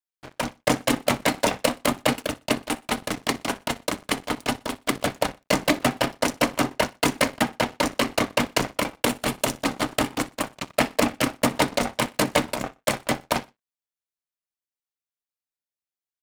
FXSaSc Kettler Kettcar 08 Broken Rattle